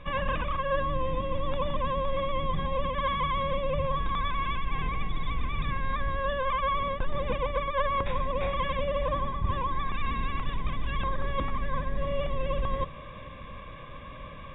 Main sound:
mosquito